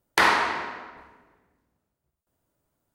One of a series of sounds recorded in the observatory on the isle of Erraid
field-recording, hit